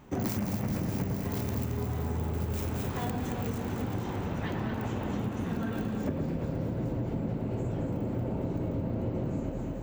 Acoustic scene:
bus